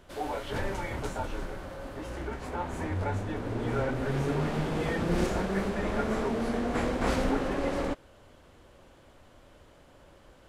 Moscow subway train ride - interior ambience - Kaluzhsko-Rizhskaya subway line XY mics
Moscow subway train ride - interior ambience, people talking, intercom announcements, some guy trying to sell some books to passengers.
Made with Roland R-26's built-in XY mics.
announcement, field-recording, subway, train